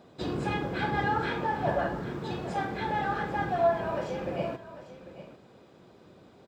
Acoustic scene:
subway